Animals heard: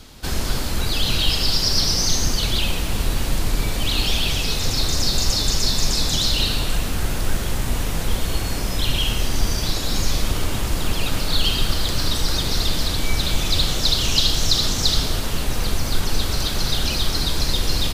American Crow, Black-throated Blue Warbler, Chestnut-sided Warbler, Hermit Thrush, Ovenbird, Red-eyed Vireo